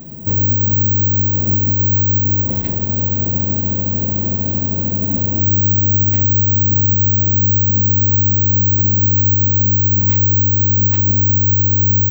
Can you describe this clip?
Zanussi Z930 drier
Zanuzzi Z930 drier, drying clothes. I have another file with more sounds including end sequence and the loud buzzer. Recorded with a Tascam DR-40 in stereo using an XY configuration.
zanussi, drier, tumble